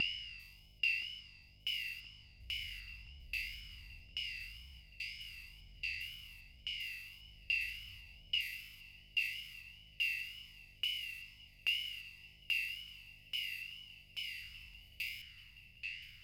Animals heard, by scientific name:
Platycleis sabulosa